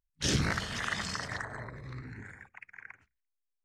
An ogre like beast
beast, beasts, creature, creatures, creepy, growl, growls, horror, monster, noises, processed, scary